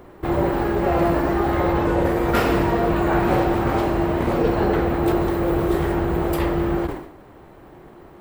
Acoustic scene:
crowded indoor